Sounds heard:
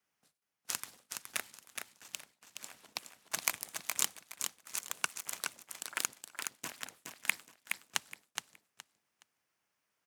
crack